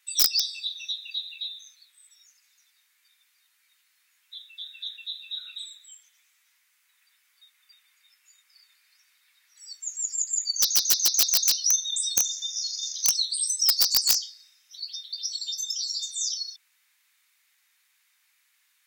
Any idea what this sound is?
Dawn Chorus - Birdsong - London - UK
A mono recording of a Friday morning dawn chorus, 5 a.m.
nature, spring, blackbird, early, chorus, field-recording, robin, coaltit, dawn, naturesound, birdsong, bird, morning, birds